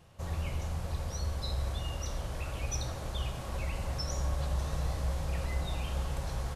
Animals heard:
Gray Catbird